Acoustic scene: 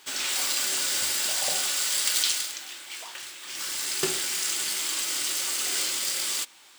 restroom